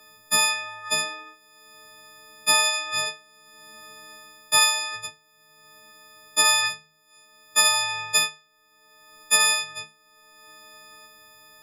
Dropped Metal Sheet
Metal sheet hitting floor and bouncing a little. Actually used a cookie sheet and hit it with skillet.